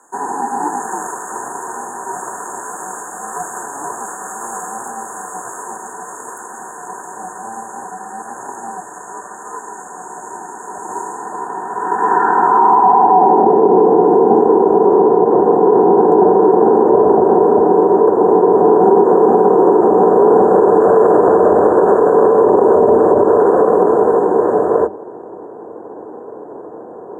Winter Wind Mash-Up fast
gale, gust, gusts, nature, storm, weather, wind, windy, winter